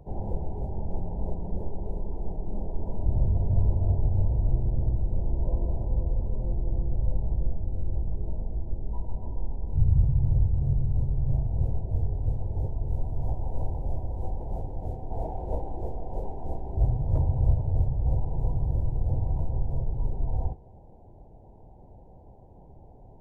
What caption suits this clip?
Ambient level / location sound 3
Level sound, ambient.
horror, experimental, sinister, Gothic, disgusting, suspense, pad, fear, background, stalker, anxious, dying, background-sound, loading, ambiance, light, nature, soundscape, scary, creepy, location, drone, evolving, ambient, haunted, level